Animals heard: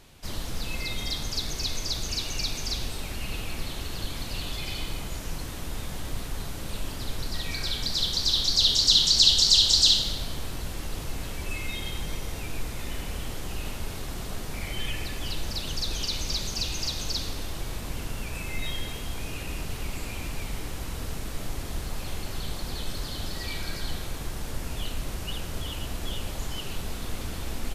American Robin, Ovenbird, Rose-breasted Grosbeak, Scarlet Tanager, Wood Thrush